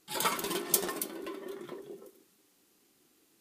56 recordings of various manipulations of an (empty) can of coke on a wooden floor. Recorded with a 5th-gen iPod touch. Edited with Audacity
hit, tick, place, rolling, crush, move, crunch, metal